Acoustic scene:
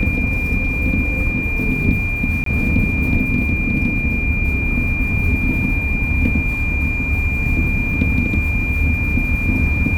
bus